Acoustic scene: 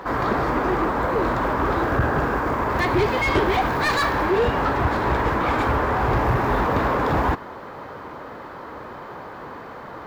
park